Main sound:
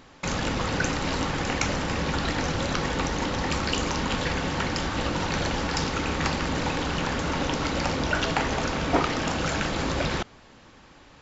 pump